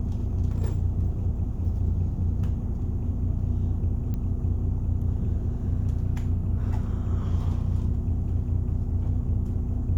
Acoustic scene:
bus